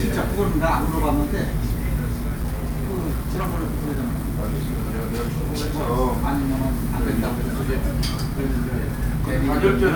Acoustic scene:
restaurant